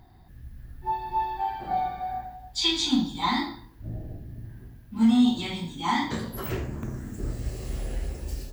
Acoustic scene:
elevator